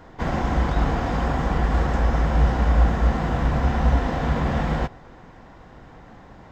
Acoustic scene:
residential area